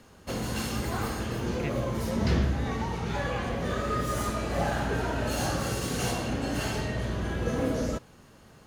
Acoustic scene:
crowded indoor